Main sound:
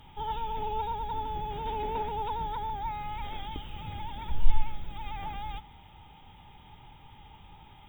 mosquito